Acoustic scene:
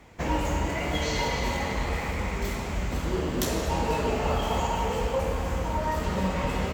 subway station